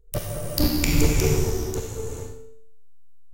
Nursery Sink 0bject count2
Awe, a nursery in a glass of water HIT LOOP!